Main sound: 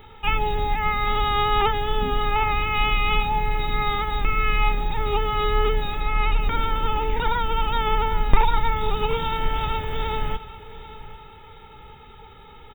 mosquito